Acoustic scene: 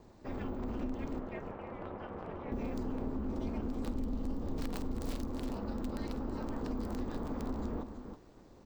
car